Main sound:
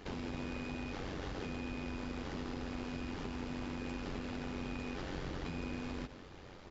slide rail